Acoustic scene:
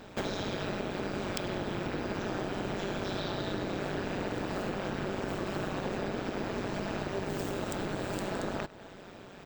subway station